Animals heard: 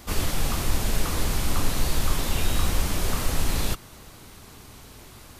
Eastern Wood pewee